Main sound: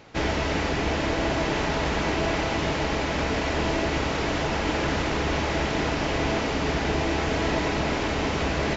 fan